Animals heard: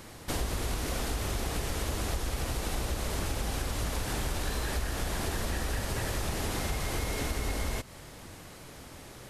Pileated Woodpecker